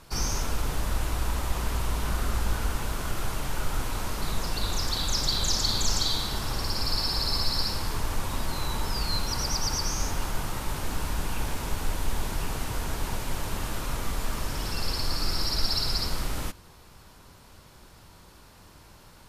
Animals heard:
Black-throated Blue Warbler, Ovenbird, Pine Warbler